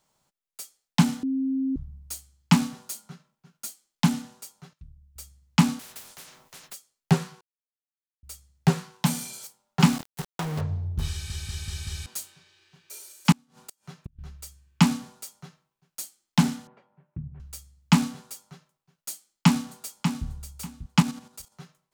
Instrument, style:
drum kit, country